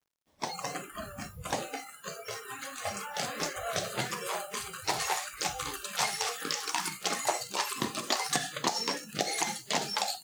Clatter of hooves with carriage and people in a small paved street.
The horse is going from right to left.
carriage, clatter, horse